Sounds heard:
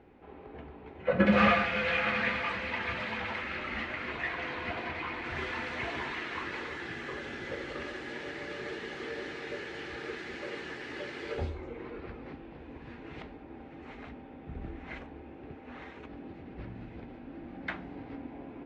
door open close, running water, toilet flushing